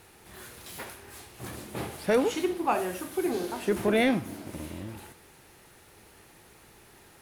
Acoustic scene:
crowded indoor